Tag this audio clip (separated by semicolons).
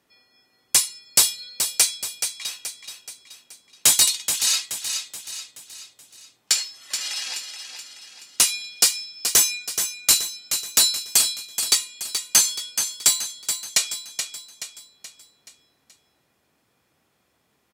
Medieval; Sword; Fight; Battle; Fantasy